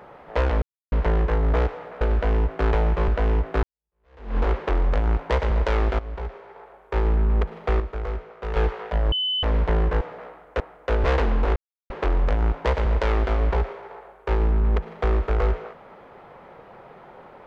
CENTAURI BASS
bass, Dub, dubstep, edm, effect, free-bass, LFO, low, sub, wobble, Wobbles